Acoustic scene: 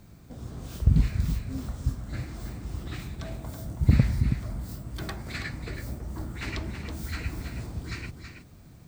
park